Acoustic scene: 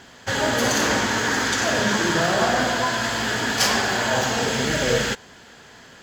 cafe